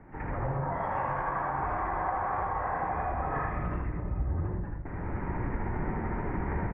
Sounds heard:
sliding door, door, domestic sounds and home sounds